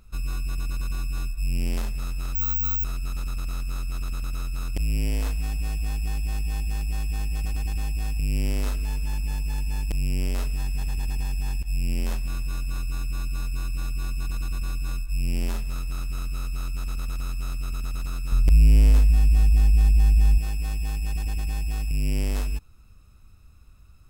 dubstep wobble md 140bpm
A nice little wobble. Have fun with it!
crushed, wobble, pass, 140, LFO, bit, dubstep, bpm, filter, low, bass, dark